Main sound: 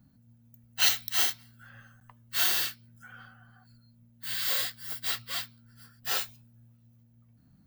sniff